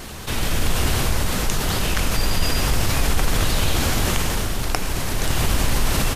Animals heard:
Black-throated Green Warbler, Red-eyed Vireo